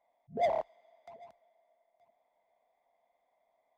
Oh yeah, my filter is talking.
I like the part where I put some delay at inhuman parameters, making that glitch repeated sound.
delay, experimental, filter, sweep